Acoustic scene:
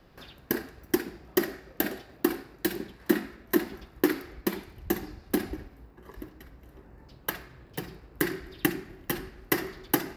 residential area